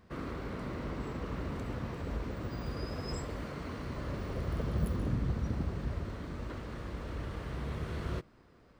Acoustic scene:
street